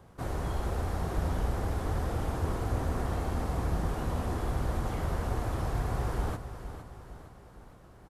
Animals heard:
unidentified bird